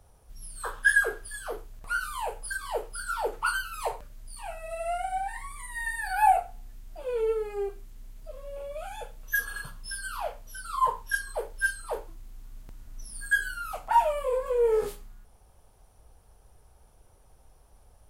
This version is shorter (about 15 seconds long) and primarily edited to remove the loudest whining and the distortion due to clipping.